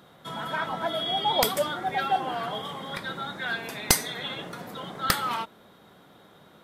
Garden Workers With Radio - Nanning China 01
A recording of a group of female garden workers early one morning in Nanning China. One of the ladies had a small, portable radio playing while they dug away at the earth with their gardening tools. Recorded on my iPhone4.